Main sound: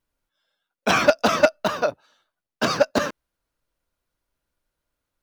cough